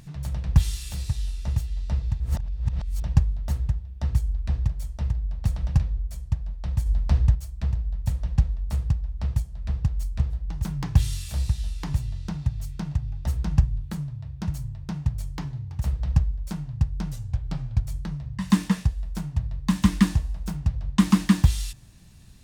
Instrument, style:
drum kit, jazz